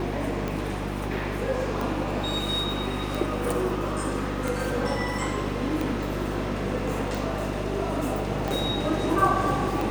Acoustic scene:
subway station